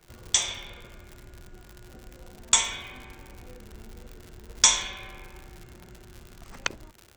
me knocking on a metal column